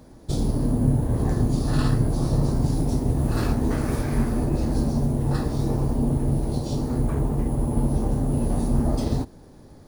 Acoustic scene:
elevator